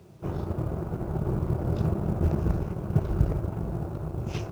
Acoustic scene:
car